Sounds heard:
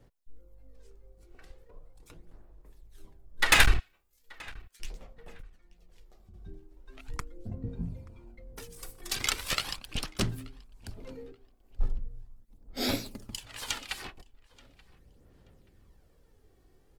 door open close, footsteps, phone ringing